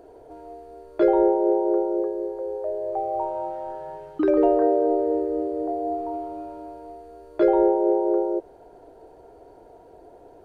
Chill Lofi Vibes Loop 75 BPM
melody, hiphop, bpm, loop, beat, beats, samples, loops, vibes, music, chill, 75, lofi, lo-fi, out, pack, relax, sample